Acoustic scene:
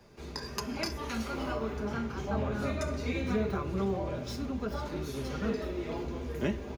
restaurant